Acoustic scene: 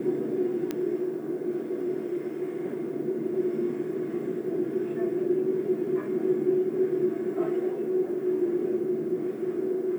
subway